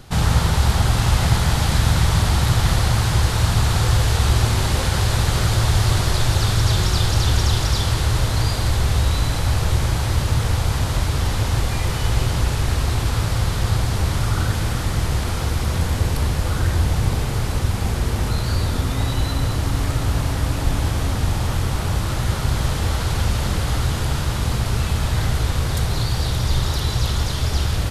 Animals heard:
Eastern Wood-Pewee, Ovenbird, Red-bellied Woodpecker, Wood Thrush